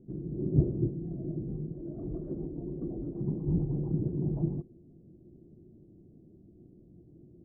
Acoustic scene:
kitchen